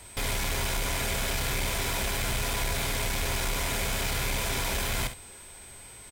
Created using spectral freezing max patch. Some may have pops and clicks or audible looping but shouldn't be hard to fix.
Soundscape, Atmospheric, Sound-Effect, Perpetual, Freeze, Everlasting, Still, Background